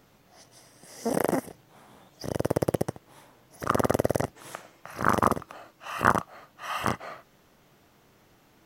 ronquido tobby
sleep home dog pug
pug, dog, tobby